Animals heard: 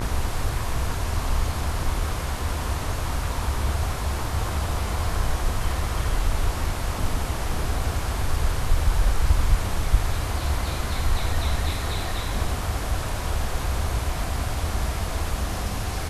Northern Cardinal